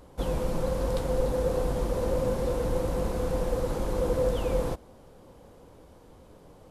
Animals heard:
Northern Cardinal